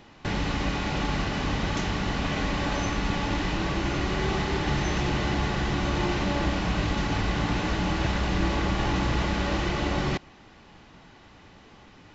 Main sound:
fan